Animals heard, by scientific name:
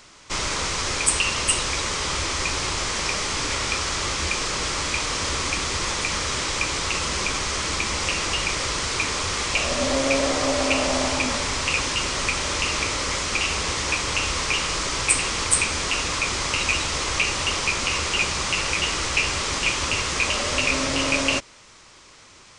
Sphaenorhynchus surdus